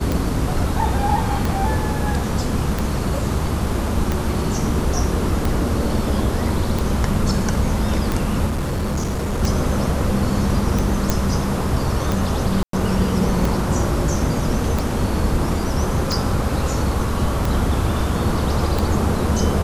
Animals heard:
Rufous-capped Warbler